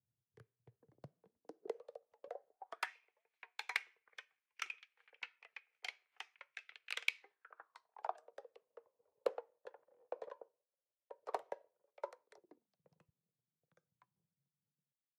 delphis CHERYY COKE BOTTLE PUSHING 1
Selfmade record sounds @ Home and edit with WaveLab6
crunch, pushing, cherry, fx, coke, bottle, crisp, finger